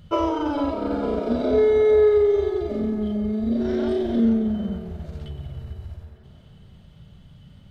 Processed Exuberant Yelp Howl 1
This is a processed version of the Exuberant Yelp Howl in my Sled Dogs in Colorado sound pack. It has been time stretched and pitch shifted. The original sound file was the happy cry of an Alaskan Malamute. Recorded on a Zoom H2 and processed in Peak Pro 7.
bark, dog, howl, husky, Malamute, moan, pitch-shift, sled-dog, time-stretched, wolf, yelp